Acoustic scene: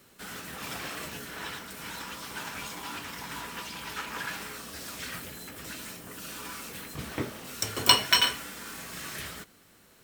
kitchen